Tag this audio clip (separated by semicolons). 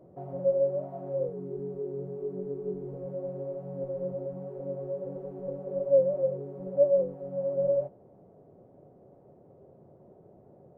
soundscape; drone; pad; experimental; ambient